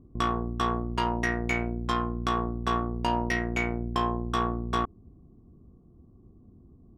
Some recordings using my modular synth (with Mungo W0 in the core)
Analog, Synth